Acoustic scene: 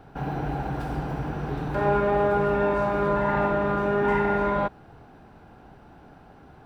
subway station